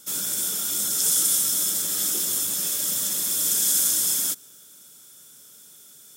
Pastilla Efervescente Effervescent Pill
This is a effervescent Pill dissolving in water.